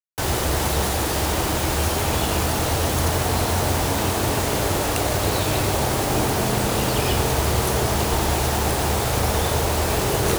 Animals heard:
Red-eyed Vireo